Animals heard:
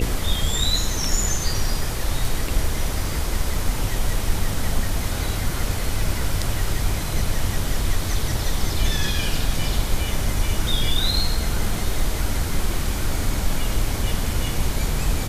Blue Jay, Brown Creeper, Eastern Wood pewee, Ovenbird, Red-breasted Nuthatch, Unknown